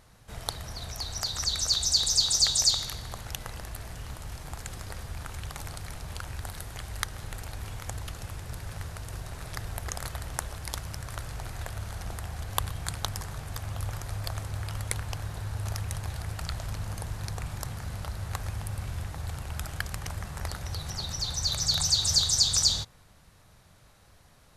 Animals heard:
Ovenbird